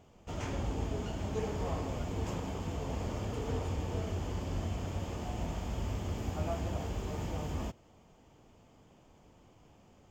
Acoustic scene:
subway station